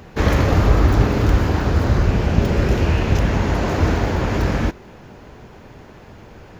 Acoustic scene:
residential area